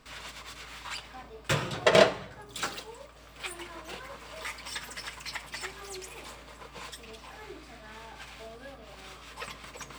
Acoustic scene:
kitchen